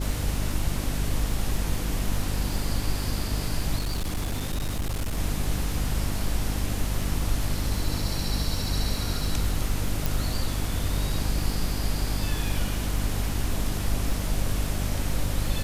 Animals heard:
Blue Jay, Eastern Wood pewee, Pine Warbler